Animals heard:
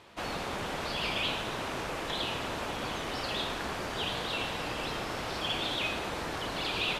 Black-throated Green Warbler, Red-eyed Vireo